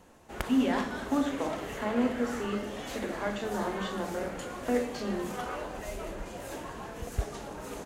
1 Aeropuerto de Lima - Llegadas Internacionales
About 6 minutes at Lima´s Jorge Chavez International Airport arrival zone. Recorded with a handheld Tascam DR7.
airport, ambience, flight-announcements